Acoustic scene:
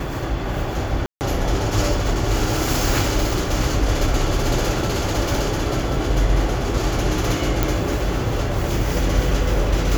elevator